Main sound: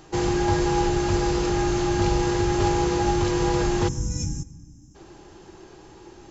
slide rail